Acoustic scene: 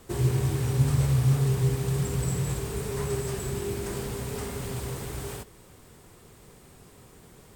elevator